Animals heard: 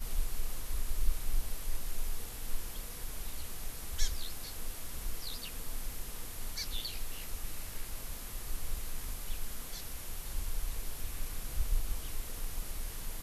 Eurasian Skylark, Hawaii Amakihi